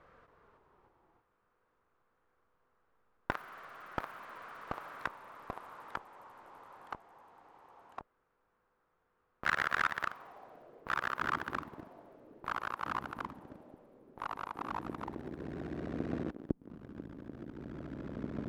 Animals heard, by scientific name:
Conocephalus dorsalis